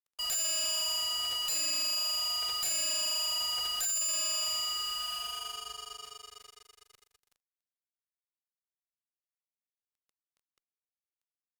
A regency clock (made by R Restall, Croydon) chimes 6 times. High pitched.